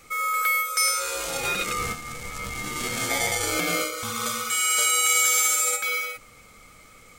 Hells Bells - 03
Bells echoing in the dark recesses of a sticky ear cavern.
ambient, bells, chimes, dark, discordant, dissonant, distorted, grain, granular, hells